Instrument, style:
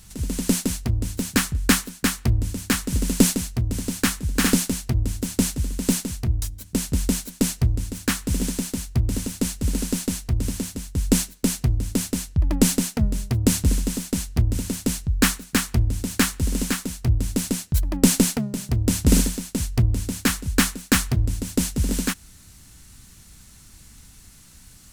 drum kit, latin